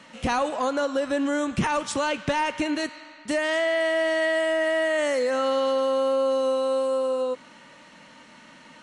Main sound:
speech